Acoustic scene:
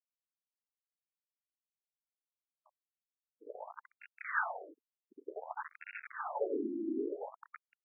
restroom